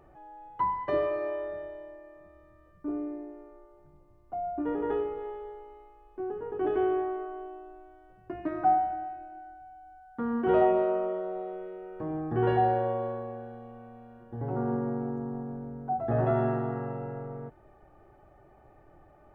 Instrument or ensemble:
solo piano